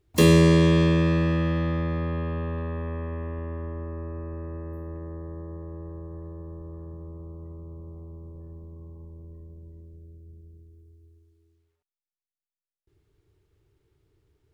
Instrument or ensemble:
harpsichord